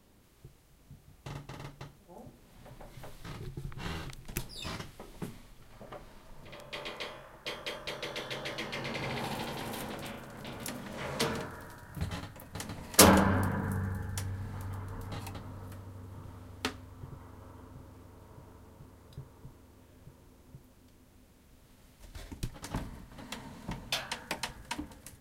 Attic Door Springs 3
The springs on this ceiling door were super metallic so I wanted to record them, sorry for any time I touch the mic!